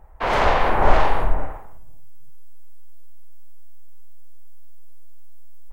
.32 Cal Pistol - Cleaned Up
That effect had the sound of casings dropping in the background.
32, caliber, firearm, gun, gun-shot, outdoor, pistol, range, shots